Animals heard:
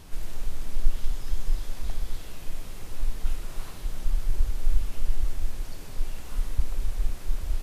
Ovenbird, Red-eyed Vireo